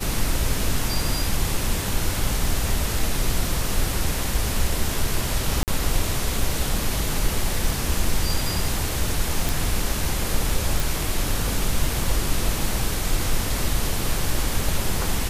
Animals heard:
Black-throated Green Warbler